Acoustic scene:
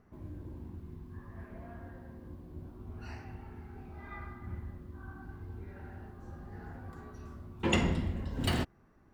elevator